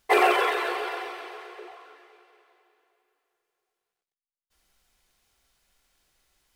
Small power-on notification sound.